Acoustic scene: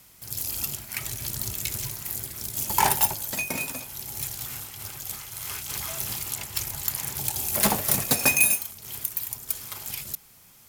kitchen